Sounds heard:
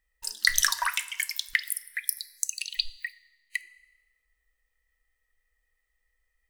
raindrop, drip, rain, water, liquid